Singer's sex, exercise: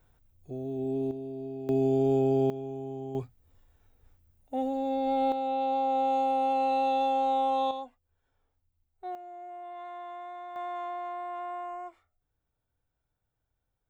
male, long tones